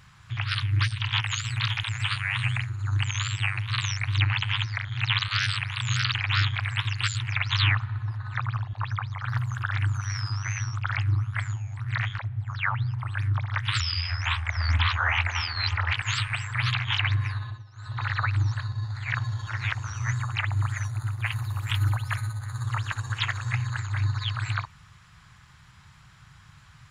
Abstract sounds created by Doug Nottingham for Richard Lerman's Sections realization using Apple Logic, Moog Voyager and .com synthesizers.